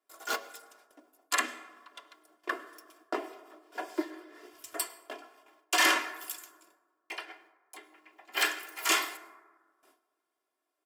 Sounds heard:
door open close, footsteps, keychain